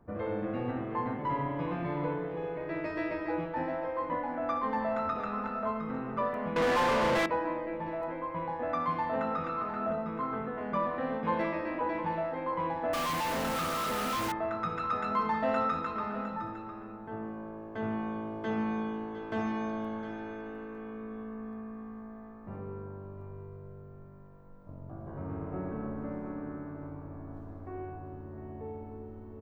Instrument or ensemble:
solo piano